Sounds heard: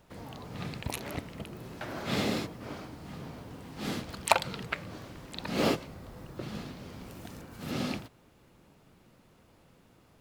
livestock and farm animals and working animals, animal